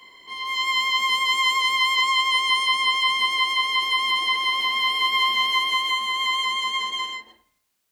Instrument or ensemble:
viola